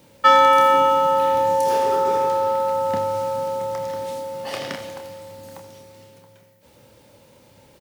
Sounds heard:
percussion, musical instrument, music